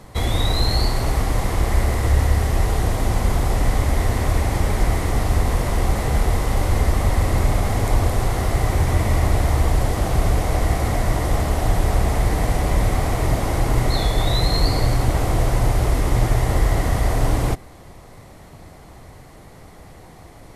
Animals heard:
Eastern Wood-Pewee